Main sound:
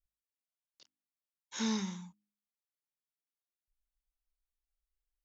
sigh